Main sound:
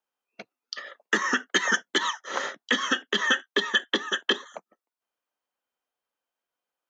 cough